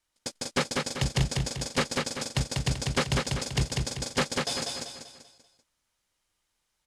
16 beat drum-loop sampled from casio magical light synthesizer
drum, loop, magicalligth, percs